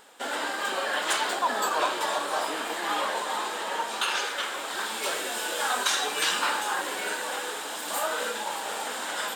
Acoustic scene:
restaurant